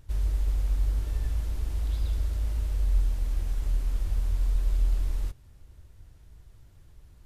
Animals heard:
Alder Flycatcher, Blue Jay